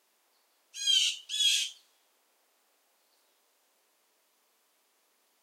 Blue Jay 1 - Grand Pre - Wolfville NS
birdsong, field-recording